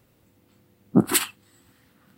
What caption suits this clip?
Cat blow
How it was created: Recorded by me in a Samsung J5. It is an excerpt of a sound, but I don't remember wich (It is not really the claw of a cat)
Software used: To mute the noise, cut it and export it.